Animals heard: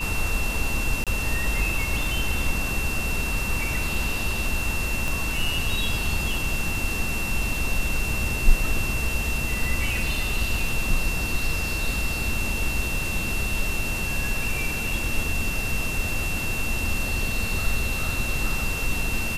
Common Yellowthroat, Hermit Thrush, Red-winged Blackbird